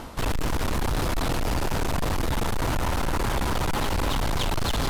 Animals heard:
Ovenbird